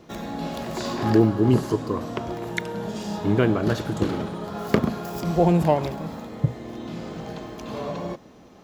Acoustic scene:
cafe